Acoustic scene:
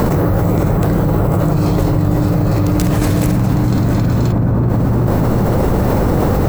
elevator